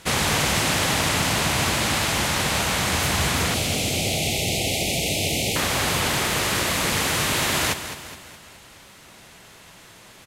Rain And Thunder In The Forest
Recorded during a heavy thunderstorm near Hamburg